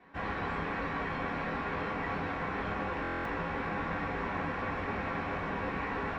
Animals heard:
Bronze-winged Parrot